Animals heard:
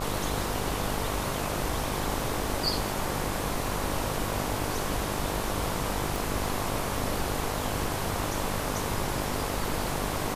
Dusky Flycatcher